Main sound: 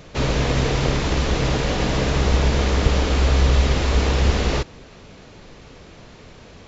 fan